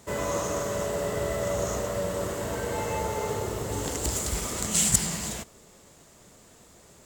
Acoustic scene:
elevator